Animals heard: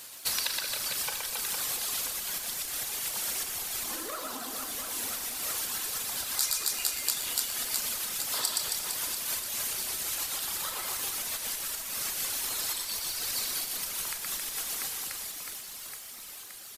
Swainson's Thrush, Yellow-rumped Warbler